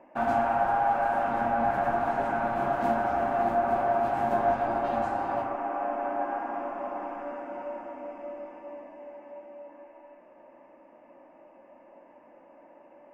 LAYERS 002 - Granular Hastings is an extensive multisample package containing 73 samples covering C0 till C6. The key name is included in the sample name. The sound of Granular Hastings is all in the name: an alien outer space soundscape mixed with granular hastings. It was created using Kontakt 3 within Cubase and a lot of convolution.